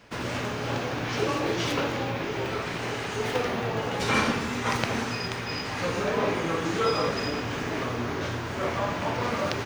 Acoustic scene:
elevator